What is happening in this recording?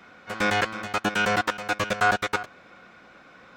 TR LOOP 01
goa, loop, psy, psy-trance, psytrance, trance